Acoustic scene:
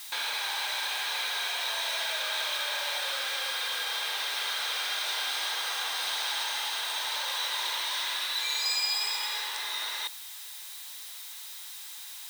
subway station